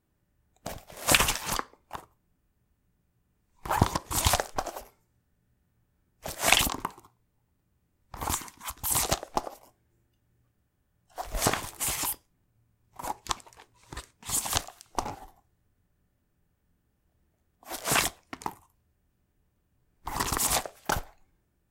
Taurus G2c Fabric Holster
Holstering my 9mm Taurus G2c in a Crosman fabric holster fastened with plastic buckle. Varied speeds. With and without unbuckle clicks. Multi-Purpose. Recorded indoors using a Blue-Yeti microphone. Cleaned in Audacity.
G2C, backpack, pistol, velcro, fabric, glock, drop, holster, belt, slide, equipment, zip, click, firearm, Taurus, gun, inventory, weapon, pick-up, bag, unzip, buckle, inspect